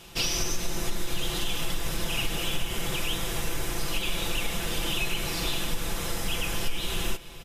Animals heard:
Black-throated Blue Warbler, Ovenbird, Red-eyed Vireo